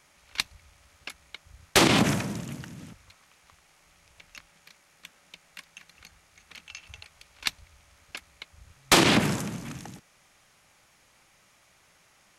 Me firing a friend's custom-made .50 BMG rifle. Sound of the bolt sliding into place along with two reports.Ripped from a personal home video. Recorded circa October 2007.